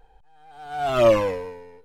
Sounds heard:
race car and auto racing, car, motor vehicle (road), vehicle